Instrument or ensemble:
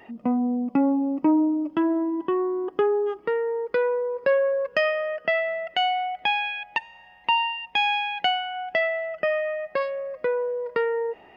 electric guitar